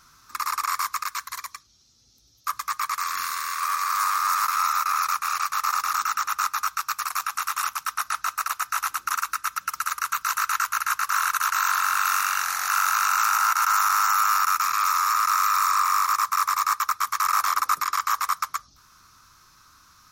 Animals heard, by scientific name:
Magicicada septendecim